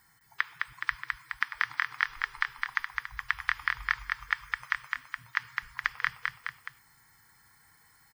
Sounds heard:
typing, domestic sounds and home sounds